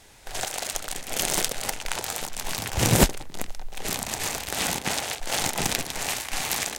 Plastic bag 2. Recorded with Behringer C4 and Focusrite Scarlett 2i2.